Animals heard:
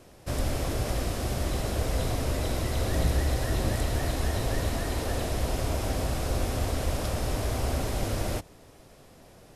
Northern Cardinal